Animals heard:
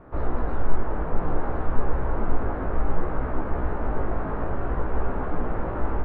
Ovenbird